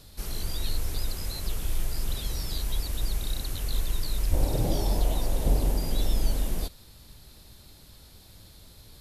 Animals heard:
Eurasian Skylark, Hawaii Amakihi